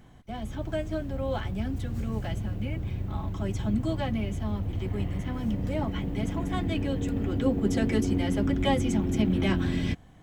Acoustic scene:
car